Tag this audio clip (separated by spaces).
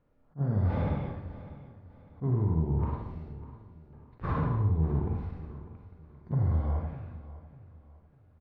cheer comfort consolation human relief solace vocal voice wordless